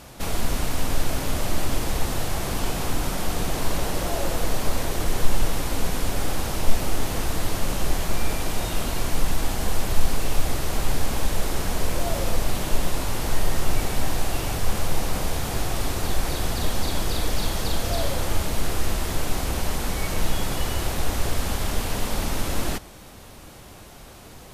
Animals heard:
Hermit Thrush, Ovenbird